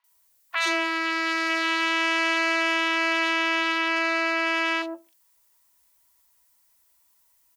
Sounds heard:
trumpet, brass instrument, musical instrument, music